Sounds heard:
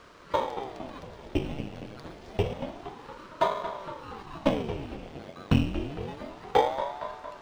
crowd, human group actions